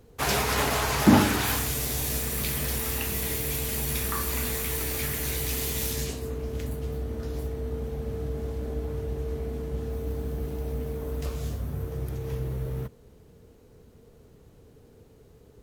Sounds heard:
running water, toilet flushing